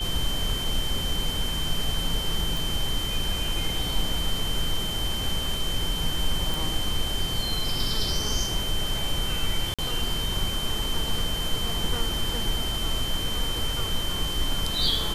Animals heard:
Black-throated Blue Warbler, Blue-headed Vireo, Swainson's Thrush